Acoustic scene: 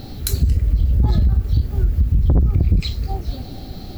park